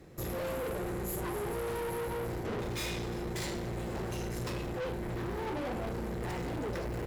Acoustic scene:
crowded indoor